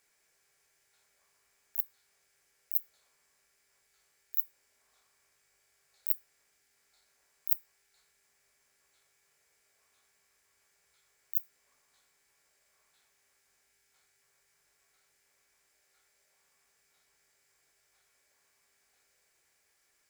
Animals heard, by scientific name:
Phaneroptera nana